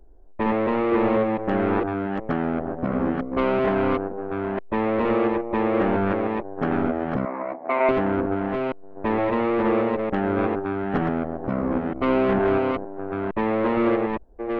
fingerbass loop simple 111bpm
why does this remind me of gary numan?
bass, bass-loop, bassloop, distorted